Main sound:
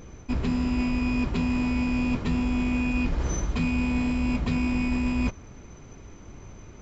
slide rail